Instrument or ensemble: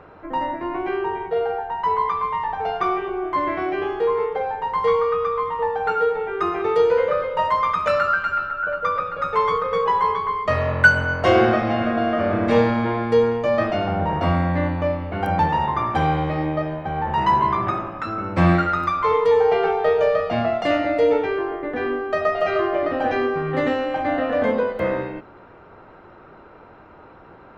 solo piano